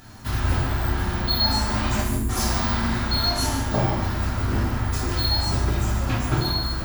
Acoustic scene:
bus